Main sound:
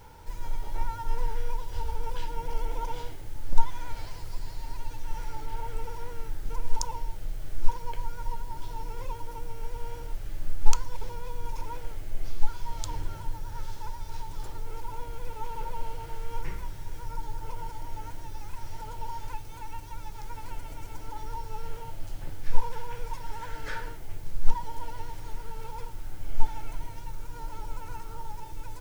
mosquito